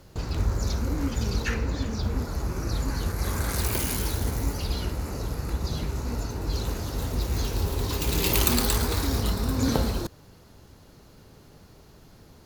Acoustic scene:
park